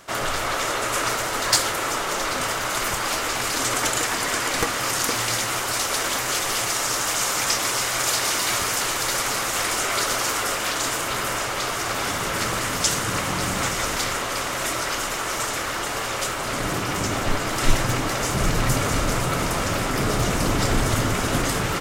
Heavy rain w/ thunders
Recorded next to my window with a CAD u37
(São Paulo - Brazil)
rain, thunder, nature, storm